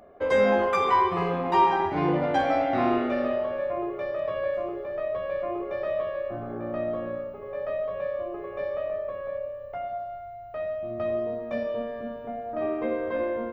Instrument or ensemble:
solo piano